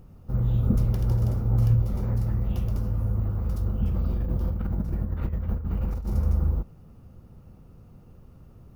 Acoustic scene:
bus